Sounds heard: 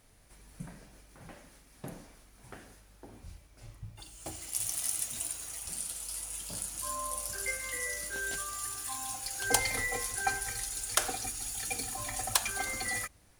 footsteps, light switch, phone ringing, running water